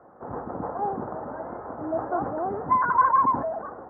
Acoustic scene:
street